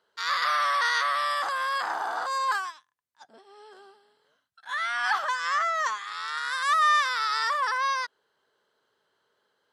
female dying scream
acting, cry, crying, dying, emotional, female, game, horror, hurt, sad, scared, scary, scream, screaming, shout, tears, upset, voice, whisper, worried